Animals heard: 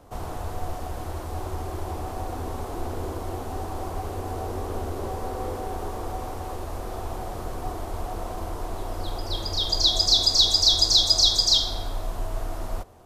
Ovenbird